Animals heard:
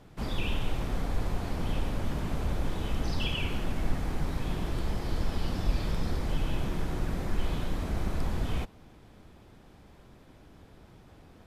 Ovenbird, Red-eyed Vireo